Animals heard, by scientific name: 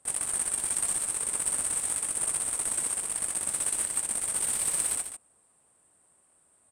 Tettigonia viridissima